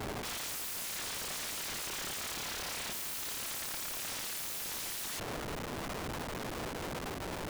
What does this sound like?
A random stab, good for creepy games